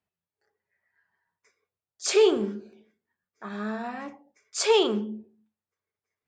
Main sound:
sneeze